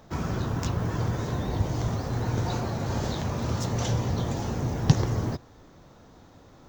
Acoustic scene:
park